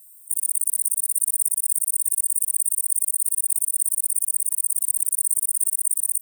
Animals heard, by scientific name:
Tettigonia viridissima